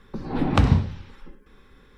Wooden chair 3
Moving a wooden chair on a wooden floor.
{"fr":"Chaise en bois 3","desc":"Déplacement d'une chaise en bois sur du parquet.","tags":"chaise bois meuble bouger déplacer"}
furniture, moving, table, wooden